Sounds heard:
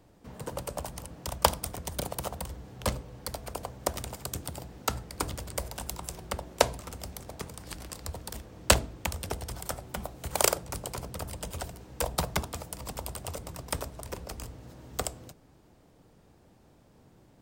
keyboard typing